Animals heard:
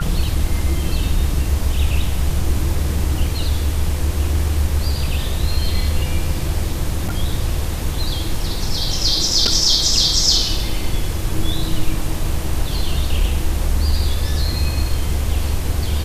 Blue-headed Vireo, Eastern Wood pewee, Hermit Thrush, Ovenbird